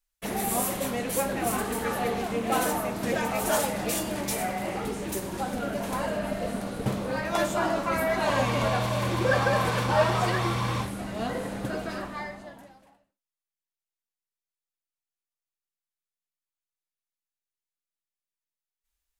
som ambiente do starbucks (cafeteria)